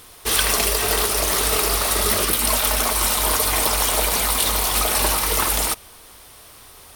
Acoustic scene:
kitchen